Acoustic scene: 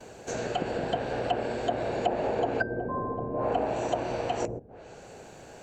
car